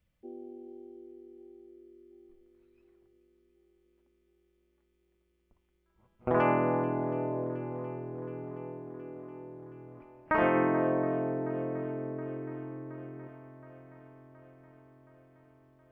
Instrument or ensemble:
electric guitar